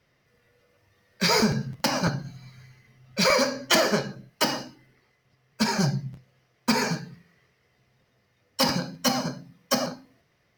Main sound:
cough